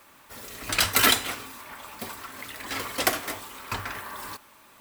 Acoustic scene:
kitchen